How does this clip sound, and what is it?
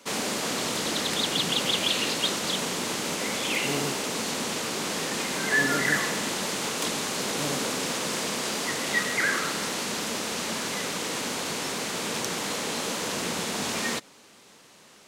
20120609 windy golden oriole 03
Golden-oriole callings, with noise of strong wind on trees. Recorded at the Ribetehilos site, Doñana National Park (Andalucia, S Spain)
Donana, field-recording, forest, golden-oriole, Mediterranean, oriolus, Spain, spring, wind